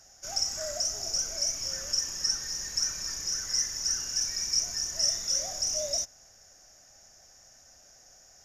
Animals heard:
Collared Trogon, Golden-crowned Spadebill, Plumbeous Pigeon, Russet-backed Oropendola, Wing-barred Piprites, Yellow-margined Flycatcher